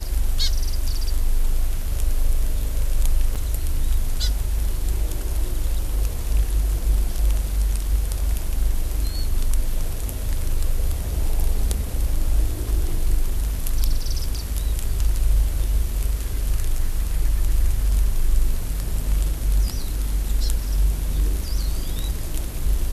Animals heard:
Hawaii Amakihi, Warbling White-eye